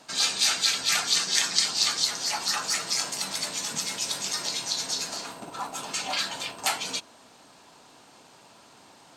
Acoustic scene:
restroom